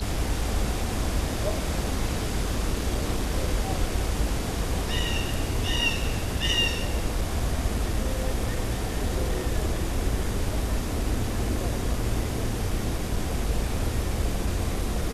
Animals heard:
Blue Jay